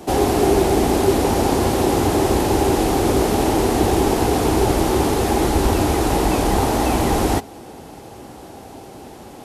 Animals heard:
Northern Cardinal